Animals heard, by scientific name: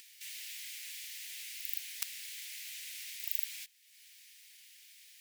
Poecilimon tessellatus